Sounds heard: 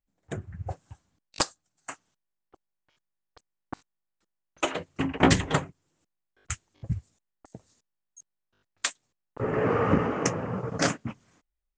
door open close, light switch, wardrobe drawer open close